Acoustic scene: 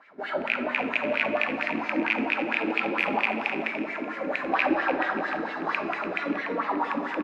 crowded indoor